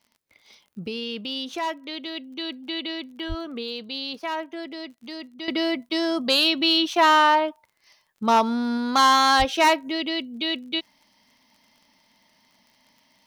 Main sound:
sigh